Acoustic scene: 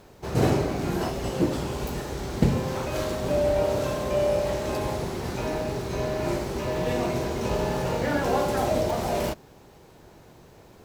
restaurant